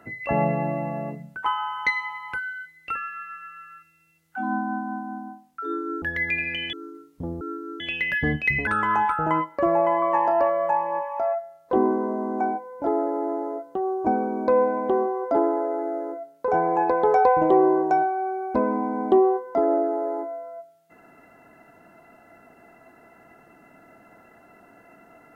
Background or interlude.
ambience, atmospheric, background, Bright, Child-like, high, Melodic, Movie, pattern, Playful, Repeating, Sweet